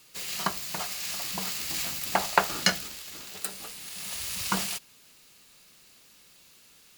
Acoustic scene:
kitchen